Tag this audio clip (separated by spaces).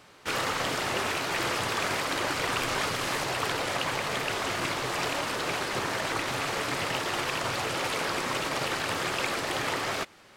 loop ambient trickle stream field-recording relaxation dribble relaxing water river noise flow